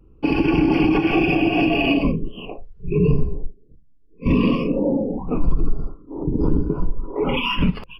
Growling Monster 002
A growling monster sound effect created using my voice and extensive pitch shifting in Audacity. Can be used for monsters, dragons and demons.
Demon, Dragon, Growling, Growl, Monster, Animal, Creature